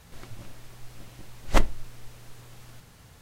Some fight sounds I made...
combat, kick, fight, fist, leg, hit, punch, fighting